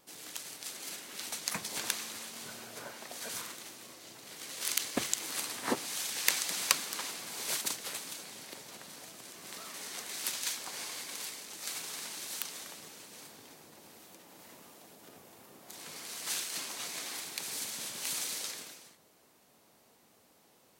Pine tree branches movment 1
Good use for Christmas tree movement ot dragging out of Xmas lot
field-recording, leaves, wood-branch, foley, tree, Ext